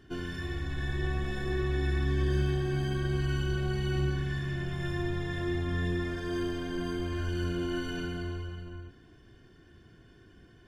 made with vst instruments
ambient, background, cinematic, dark, drama, dramatic, film, horror, mood, movie, sci-fi, soundscape, space, spooky, trailer